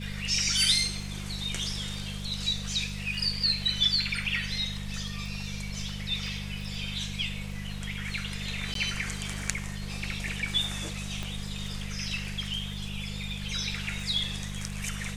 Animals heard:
Apapane, Iiwi, Omao, Warbling White-eye